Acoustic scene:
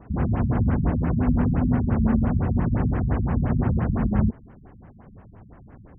subway